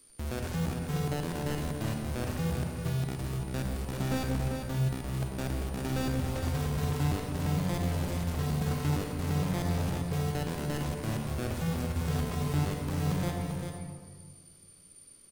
Warndo Equals Love Pattern 1
8bit, cheap, chiptunes, drumloops, gameboy, glitch, nanoloop, videogame